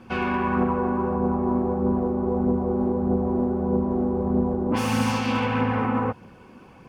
synth organ2
organ synth line-
synth, organ, techno, house, pad, electro